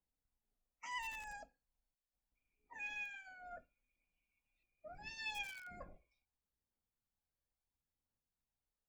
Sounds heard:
meow, cat, domestic animals and pets, animal